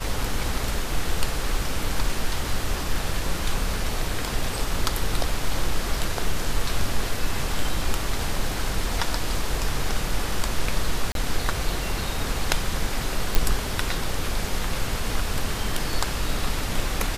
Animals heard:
Hermit Thrush, Ovenbird